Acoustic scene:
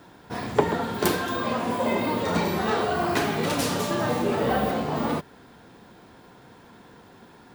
crowded indoor